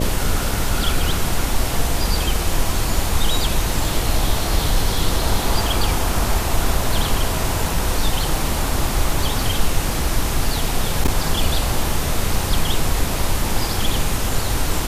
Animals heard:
American Crow, Blackburnian Warbler, Ovenbird, Red-eyed Vireo